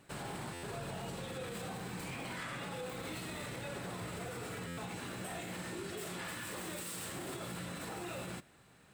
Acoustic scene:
restaurant